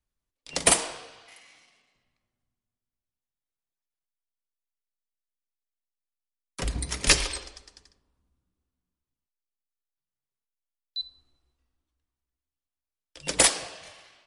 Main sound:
beep or bleep